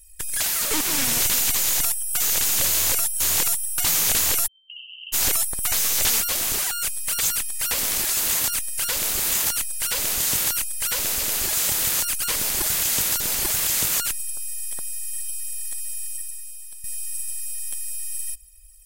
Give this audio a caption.
DIGITAL GLITCH
Home-made accidental glitch made by rendering on editing software whilst messing with the source file. DON'T TRY THIS AT HOME